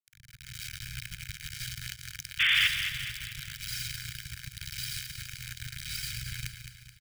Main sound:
slide rail